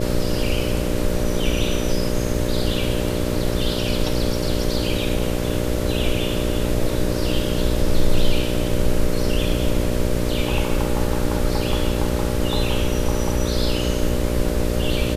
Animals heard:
Black-throated Green Warbler, Ovenbird, Pine Warbler, Red-eyed Vireo, Yellow-bellied Sapsucker